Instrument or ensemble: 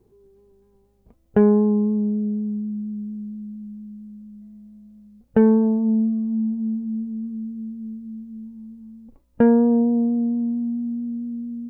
electric guitar